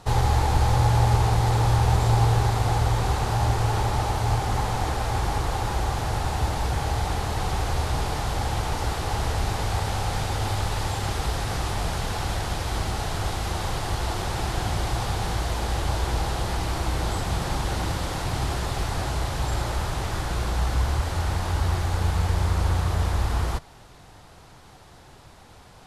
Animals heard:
unidentified bird